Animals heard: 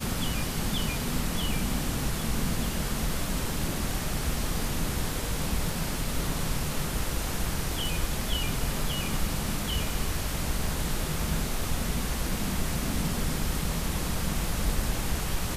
American Robin, Steller's Jay